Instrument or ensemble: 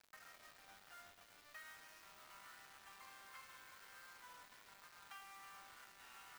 solo piano